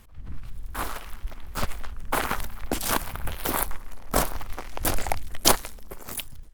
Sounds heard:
walk and footsteps